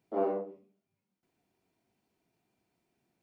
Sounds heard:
brass instrument, musical instrument, music